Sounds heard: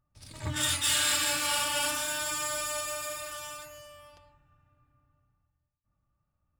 screech